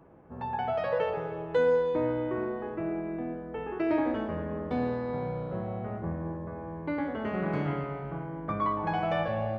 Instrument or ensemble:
solo piano